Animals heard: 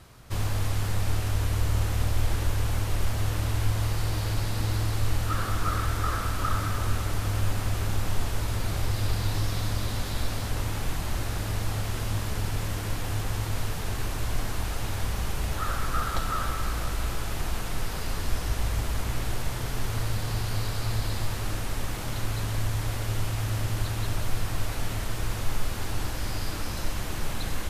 American Crow, Black-throated Blue Warbler, Ovenbird, Pine Warbler